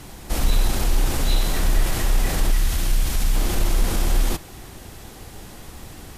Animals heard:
American Robin